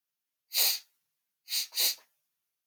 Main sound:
sniff